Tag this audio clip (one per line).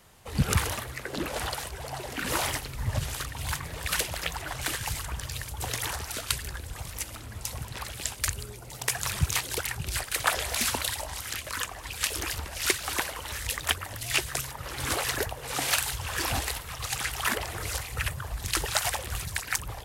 shore
water
footsteps
splash
ocean
beach